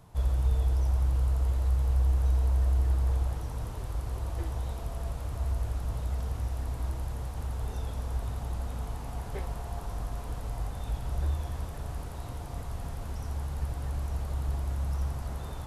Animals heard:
Blue Jay, Eastern Kingbird